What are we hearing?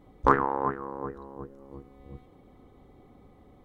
band-filtered, keeping frequencies between 200Hz and 2500 Hz. timbre feels muted, has less of an "edge" than that of the original.